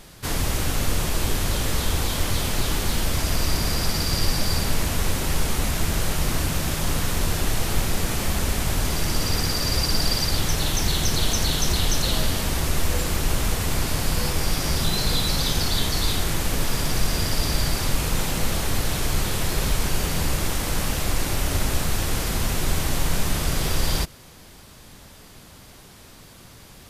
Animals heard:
Black-throated Green Warbler, Dark-eyed Junco, Ovenbird